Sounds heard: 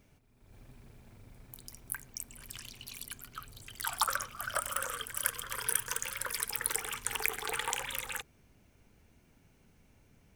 liquid